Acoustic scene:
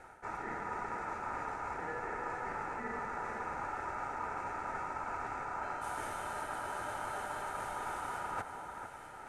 subway